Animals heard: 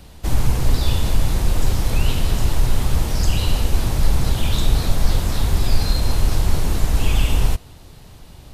Broad-winged Hawk, Red-eyed Vireo, Unknown Mammal